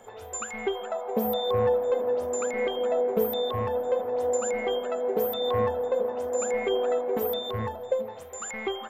loop electro base
base, electro, house, loop, techno